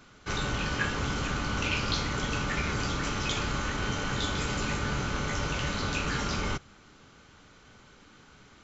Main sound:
pump